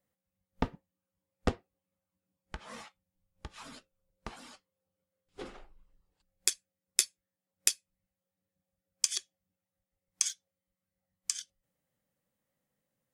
Impacts, Scrapes, Falling Box Of Stuff
Impacts of wood/cardboard, metal and scraping. I also drop a wooden box full of old computer parts.
Equipment used: Audio-Technica ATR2100-USB
Software used: Audacity 2.0.5